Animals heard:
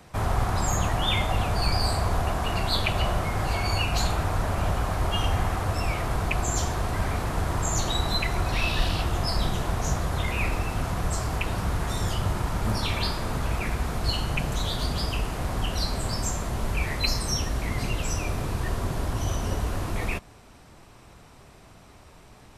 Gray Catbird, Red-winged Blackbird